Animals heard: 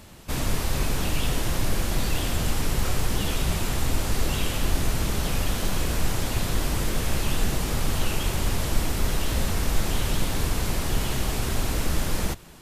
Red-eyed Vireo